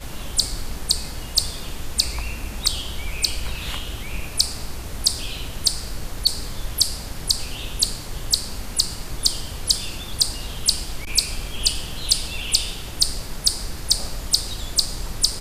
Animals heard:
Eastern Chipmunk, Hermit Thrush, Scarlet Tanager